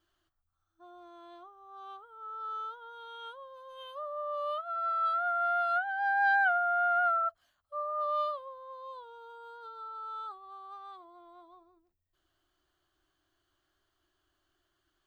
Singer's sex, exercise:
female, scales